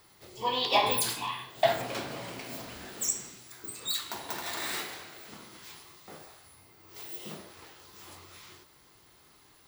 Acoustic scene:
elevator